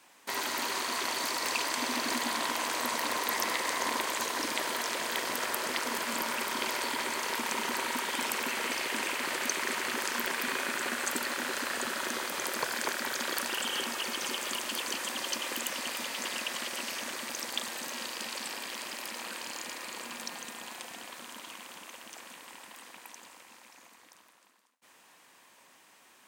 clay-in-water
What happens when you throw a small brick of dry clay in the water? Of course it will dissolve. Nothing special you think? Just listen. Unforgettable experience.
bobbles, bubbles, stomach, dissolve, water, dissolving